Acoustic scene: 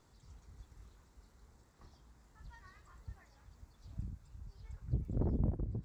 park